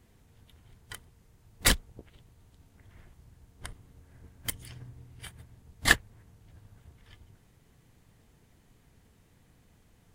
Digging with shovel
Digging with a shovel for about a minute.
clang, hit, shovel, swing